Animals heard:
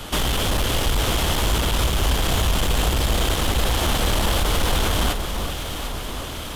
Golden-crowned Kinglet